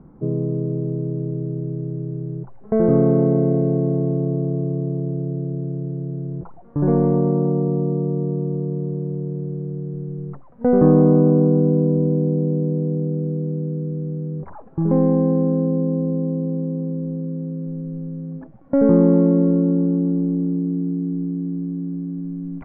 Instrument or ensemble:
electric guitar